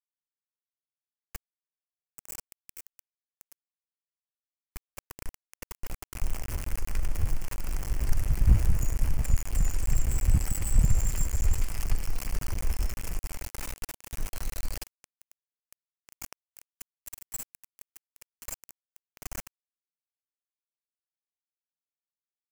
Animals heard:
Black-throated Blue Warbler, Golden-crowned Kinglet, Northern Parula, Winter Wren